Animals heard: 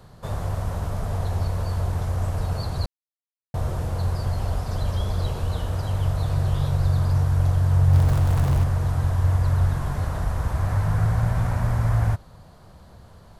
House Finch